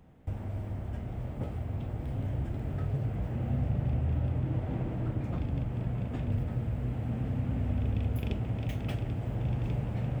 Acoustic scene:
bus